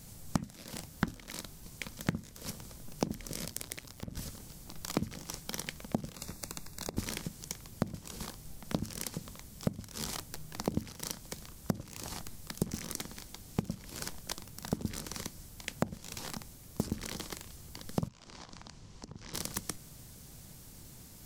paving 18a trekkingboots walk
Walking on pavement tiles: trekking boots. Recorded with a ZOOM H2 in a basement of a house: a wooden container filled with earth onto which three larger paving slabs were placed. Normalized with Audacity.
footstep, footsteps, step, steps, walk, walking